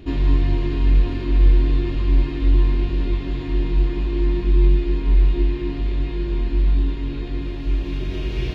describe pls
Ambient Wave 37
Sound-Design, Drums, Drone, Ambient, Loop, commercial, Piano, Atmosphere, Looping, Ambiance, Cinematic